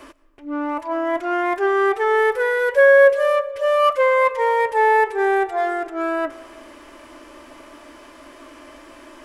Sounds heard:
wind instrument and woodwind instrument, musical instrument, music